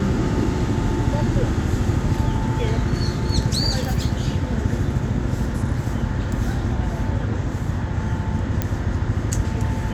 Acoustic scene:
residential area